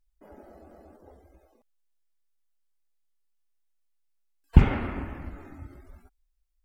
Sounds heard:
fireworks, explosion